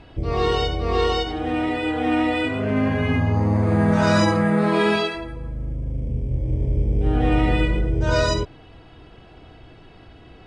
An orchestral violin track. The notes of these short compositions were picked entirely at random, but produce an intelligent and interesting, classical feel.